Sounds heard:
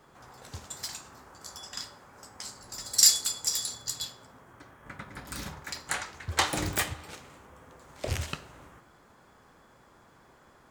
door open close, footsteps, keychain